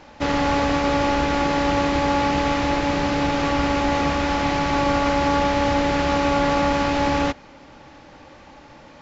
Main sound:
fan